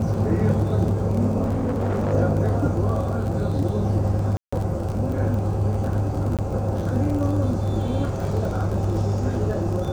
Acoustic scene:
bus